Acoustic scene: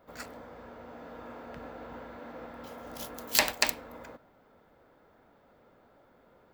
kitchen